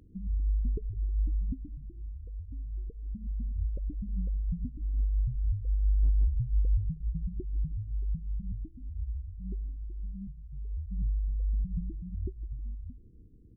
Heavily processed VST synth sounds using various filters, delays, flangers and reverb.
Blips, Sub, Trippy, VST, VSTi, Water